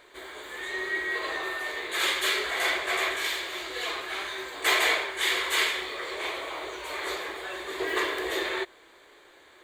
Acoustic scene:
crowded indoor